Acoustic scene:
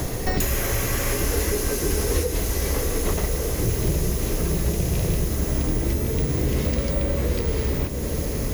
bus